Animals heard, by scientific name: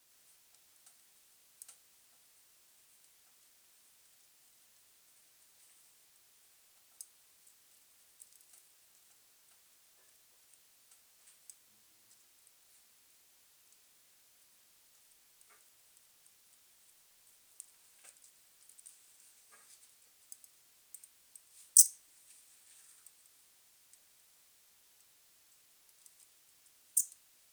Eupholidoptera megastyla